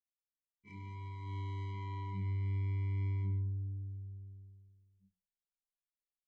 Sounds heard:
bowed string instrument, musical instrument, music